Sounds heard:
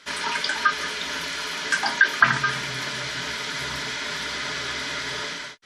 toilet flushing